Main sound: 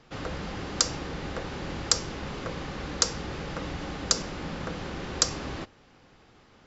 valve